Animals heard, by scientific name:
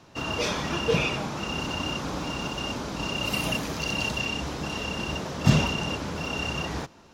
Oecanthus pellucens